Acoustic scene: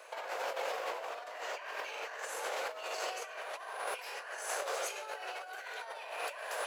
subway station